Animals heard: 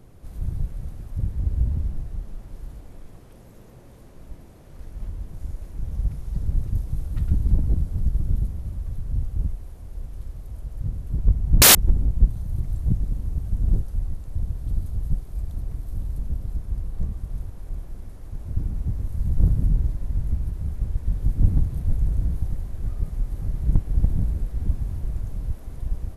Canada Goose